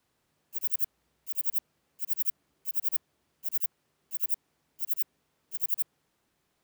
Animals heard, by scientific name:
Platycleis grisea